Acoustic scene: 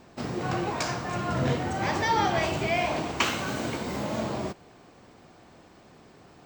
park